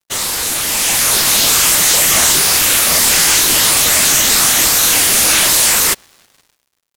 JK Bullroarer
processed and manipulated, sounds like strings.
strings, sci-fi, manipulation, processed